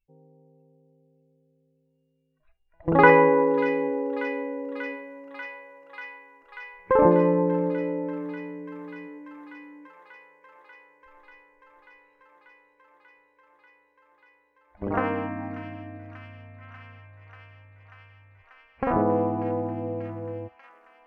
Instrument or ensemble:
electric guitar